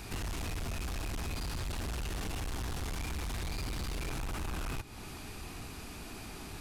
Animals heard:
Yellow-bellied Sapsucker